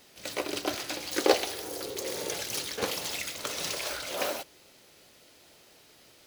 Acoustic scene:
kitchen